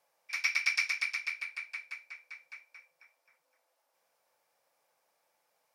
claves decres
This pack contains samples of claves, a type of percussion instrument. Included are hits at various dynamic levels and some effects.
click, sticks, wood, percussion, latin, orchestral, claves